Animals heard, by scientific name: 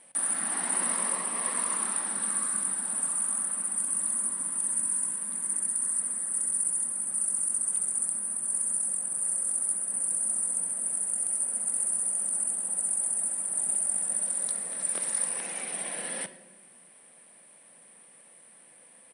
Tettigonia viridissima